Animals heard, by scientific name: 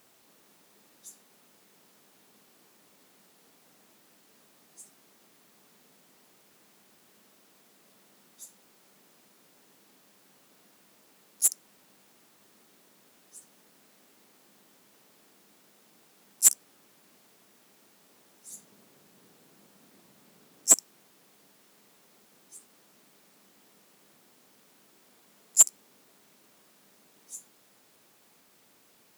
Psorodonotus macedonicus